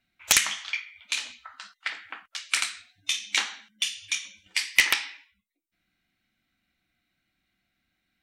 hugues virlogeux01
recorded with a headet
typologie de pierre schaeffer: V'
timbre: rêche
dynamique: attaque agressive, fin plus douce et plus longue
profile de masse normalisation
shaking, knifes